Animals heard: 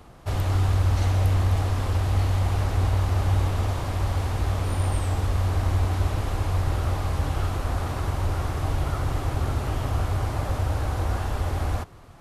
American Crow, unidentified bird